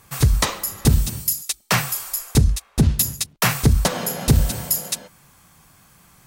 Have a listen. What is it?
time night mares
dubstep beat made in reason on the redrum machine. mostly factory sounds.